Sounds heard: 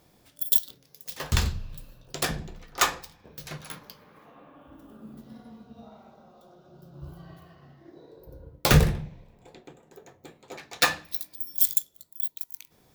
door open close, keychain